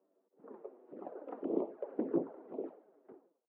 footsteps on wooden floorboards
foot, steps, floorboards